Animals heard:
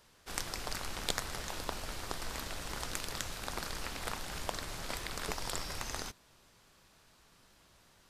Black-throated Green Warbler